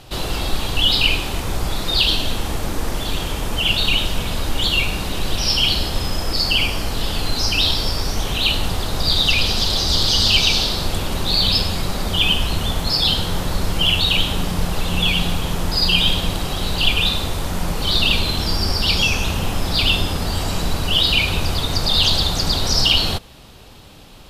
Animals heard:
Black-throated Blue Warbler, Black-throated Green Warbler, Dark-eyed Junco, Ovenbird, Red-eyed Vireo